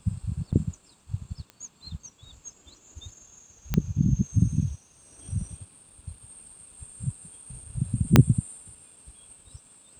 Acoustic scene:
park